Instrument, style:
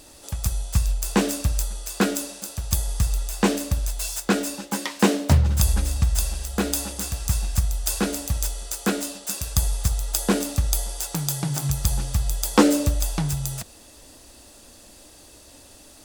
drum kit, afrocuban